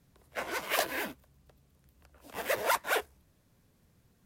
Zipper; openshut
Opening and closing a zipper on a small square pouch
zipper, zipper-open, zip